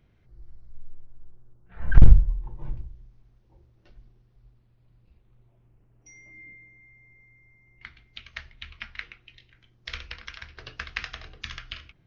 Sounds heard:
keyboard typing, phone ringing, window open close